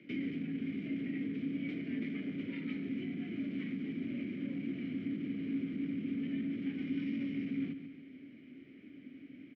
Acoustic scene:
subway